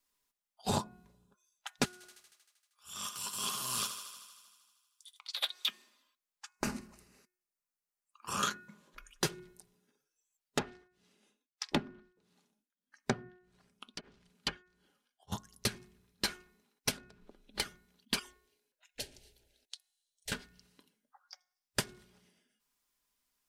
Several spitting noises recorded with the aim of getting a realistic sound and nothing besides spitting. I actually spit (not dry spitting) into a plastic bag. The impact on the plastic bag can be heard, but it isn't too bad. The first half is P-spitting and the second half is T-spitting (shape mouth is held in). A little bit of horking and squishing as well. Recorded with a Shure SM58 in a treated room.
gross, hork, saliva, spit, spitting